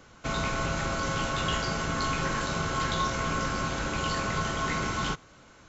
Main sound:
pump